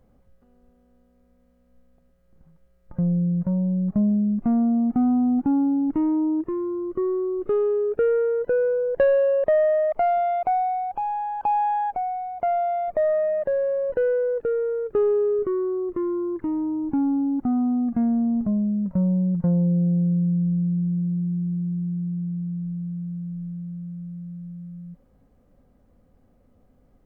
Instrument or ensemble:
electric guitar